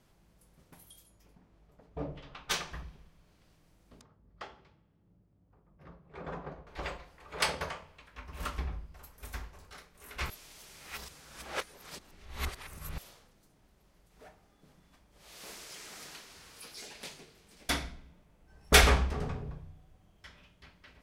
door 02 leaving
Door opening and closing with keys. Recorded with Zoom H2 in stereo.